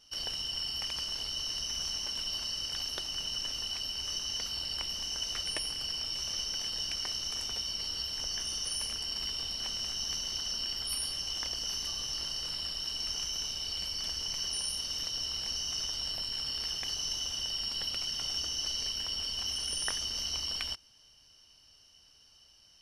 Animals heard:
White-eared Ground-Sparrow